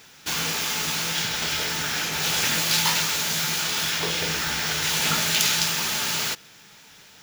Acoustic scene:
restroom